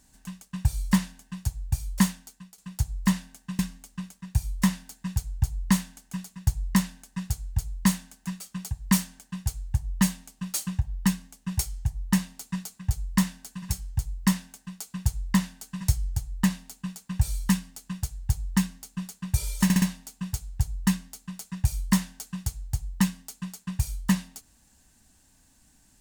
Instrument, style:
drum kit, funk